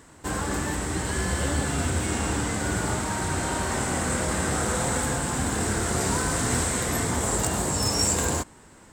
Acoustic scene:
street